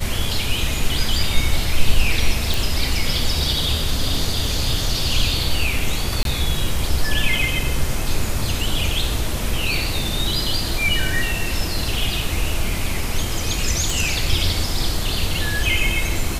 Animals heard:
Black-and-white Warbler, Blackburnian Warbler, Eastern Wood pewee, Ovenbird, Red-eyed Vireo, Rose-breasted Grosbeak, Veery, Wood Thrush